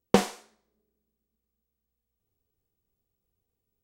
dry snare center 12
Snare drum recorded using a combination of direct and overhead mics. No processing has been done to the samples beyond mixing the mic sources.
acoustic, drum, dry, instrument, multi, real, snare, stereo, velocity